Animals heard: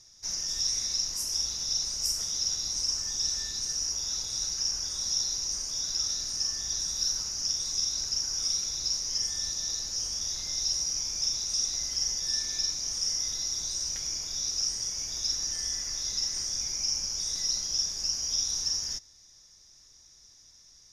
Gray Antbird, Hauxwell's Thrush, Little Tinamou, Purple-throated Fruitcrow, Thrush-like Wren